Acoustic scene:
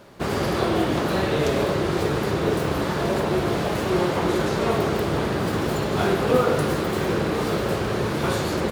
subway station